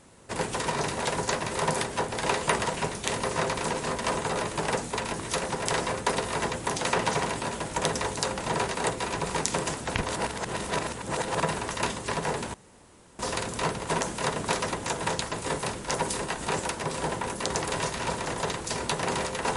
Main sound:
rain